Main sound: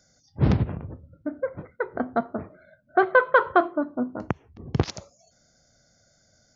laughter